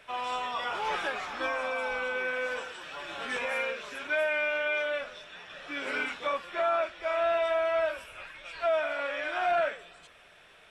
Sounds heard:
singing, human voice